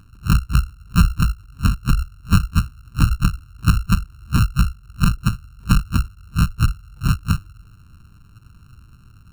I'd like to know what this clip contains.
Heart beat.Pounding.Blood flows in the veins(6lrs)
The sound of an intensely pulsating heart muscle or heart. With concomitant blood pressure murmur. Created artificially. Hope this will be helpful to you. Enjoy it!
I ask you, if possible, to help this wonderful site (not me) stay afloat and develop further.
cinematic, stress, video, rhythm, pump, scary, thriller, dramatic, fear, blood, thump, contractions, afraid, heart-beat, pulse, noise, regular, horror, pumping, heart